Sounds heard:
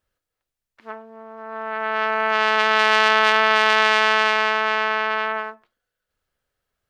trumpet, brass instrument, musical instrument, music